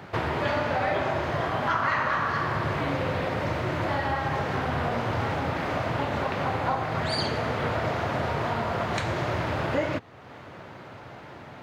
importanne hotel ambience dubrovnik 050516
05.05.2016: recorded at around 18.00 p.m. in Dubrovnik/Lapad district (Croatia). The ambience in front of Importanne Hotel on Cardinala Sepinca street: sounds of birds, voices of tourists.
hotel, Lapad, birds, fieldrecording, tourists, ambience, Croatia, voices